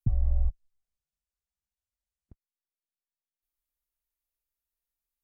Viral Granualized BD 02
Abstract, Noise, Industrial
bass, drum